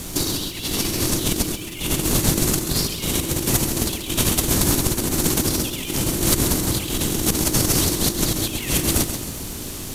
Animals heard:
Black-throated Blue Warbler, Chestnut-sided Warbler, Red-eyed Vireo